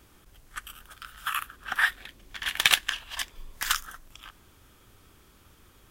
a box of matches
burning, flames, matches